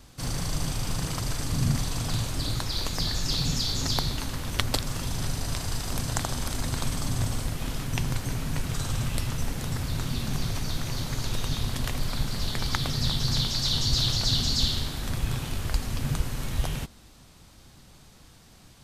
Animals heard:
Ovenbird, Red Squirrel, Red-eyed Vireo, Ruffed Grouse